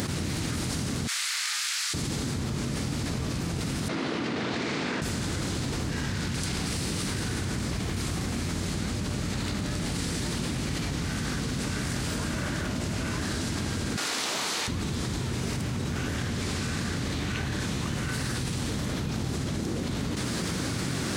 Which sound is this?
brisk wayside at harbor in Hamburg at the Elbe.
Wegesrand in Hamburg, Övelgönne an der Elbe